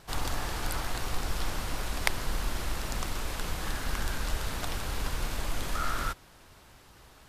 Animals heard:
American Crow